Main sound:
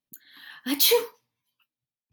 sneeze